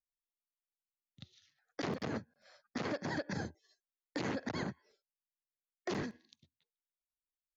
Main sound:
cough